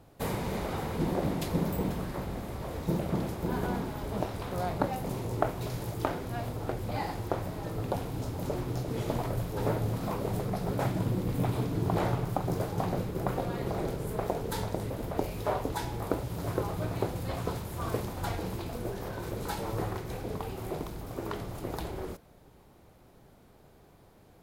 Electric train pulling away from station in Blackheath London. Some footsteps and quiet talking. Recorded in stereo with an Edirol R1 using the internal mic.
train, blackheath, footsteps, london, uk, trains